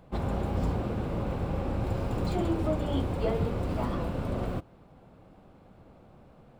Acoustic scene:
subway